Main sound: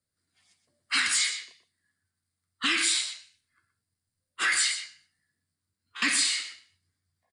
sneeze